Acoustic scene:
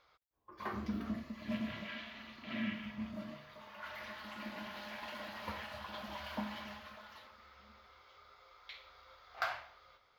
restroom